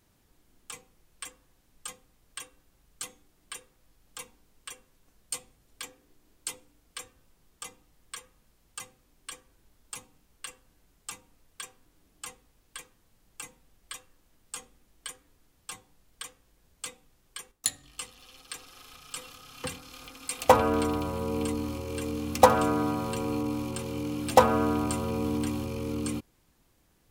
Pendulum clock
My wall clock from the year 1913. Nice slightly irregular tick-tock sound, one'clock chime and later eight o'clock chime. Near the end winding-up sound.
Recorder: PC, Lexicon Alpha
Microphone: DEXON MC100 condenser microphone
Processing: None
chime, clock, pendulum, pendulum-clock, tick, vintage, wall-clock